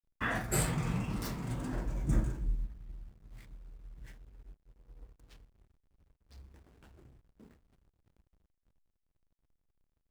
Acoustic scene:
elevator